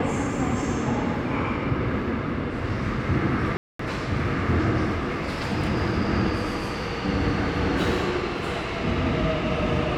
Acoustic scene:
subway station